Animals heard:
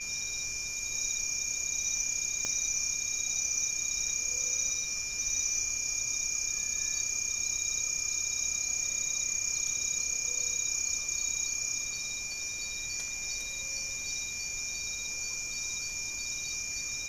Cinereous Tinamou, Gray-fronted Dove, Great Antshrike, Hauxwell's Thrush, Plumbeous Antbird, unidentified bird